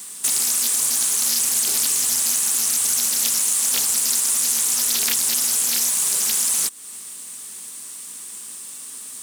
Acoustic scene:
restroom